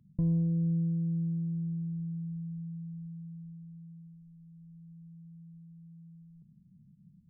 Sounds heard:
bass guitar, guitar, plucked string instrument, musical instrument, music